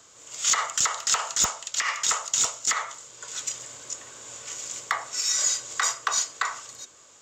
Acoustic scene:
kitchen